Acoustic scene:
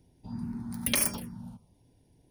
kitchen